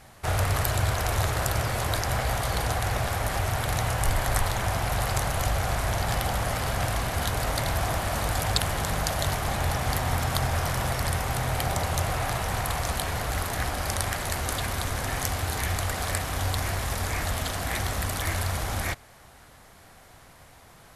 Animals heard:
Mallard, unidentified bird